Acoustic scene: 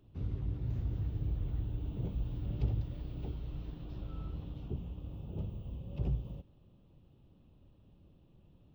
car